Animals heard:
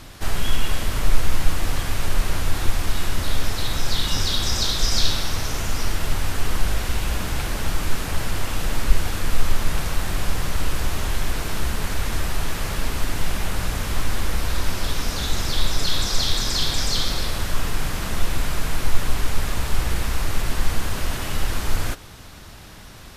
Blue-headed Vireo, Northern Parula, Ovenbird